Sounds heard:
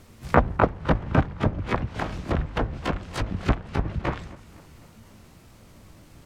run